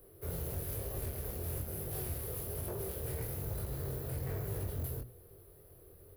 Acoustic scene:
cafe